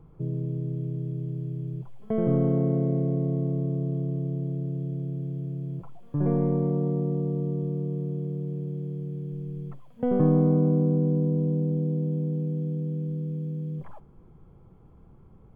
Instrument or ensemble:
electric guitar